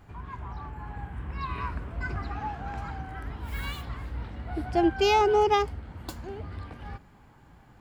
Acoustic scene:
park